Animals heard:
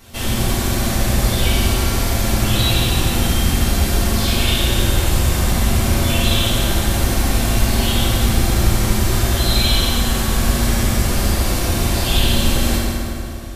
Black-throated Green Warbler, Hermit Thrush, Red-eyed Vireo